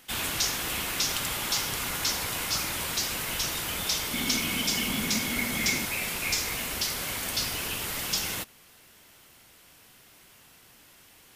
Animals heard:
Northern Double-collared Sunbird